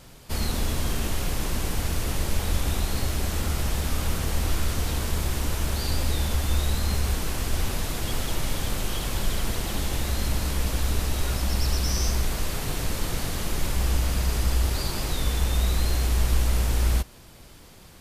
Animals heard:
Black-throated Blue Warbler, Eastern Wood pewee, Ovenbird, Pine Warbler